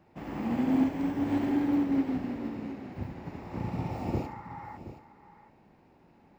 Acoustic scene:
street